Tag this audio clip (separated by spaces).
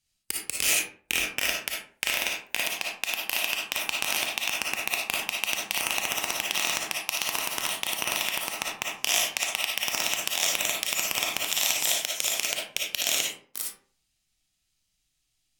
design duct effect foley prop props pull pulling pulls sfx short sound sounddesign tape tension use using